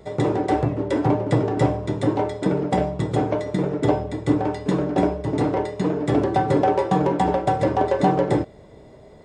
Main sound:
drums